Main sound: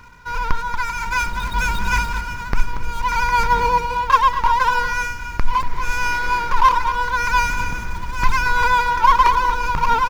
mosquito